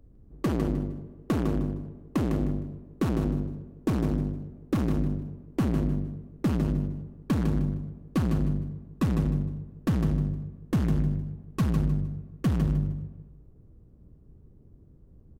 A set of 64 distorted kicks with gradually lowered equalizer frequency. Finaly the kicks are processed through a reverb. The kick is only generated with SonicCharge MicroTonic. Good for oldskool hardstyle, nustyle hardstyle, jumpstyle and hardcore.